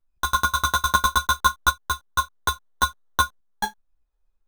Countdown Beeps Remixed
Like a digital meter/counter slowing down, could be used for a game or points SFX etc
This sound is remixed from: youioo8
slowing, slow, down, points